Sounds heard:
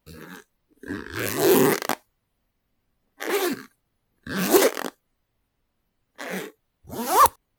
zipper (clothing), domestic sounds and home sounds